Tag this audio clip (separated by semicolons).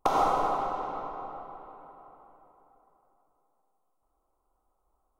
tennis; hit; far; smash; ball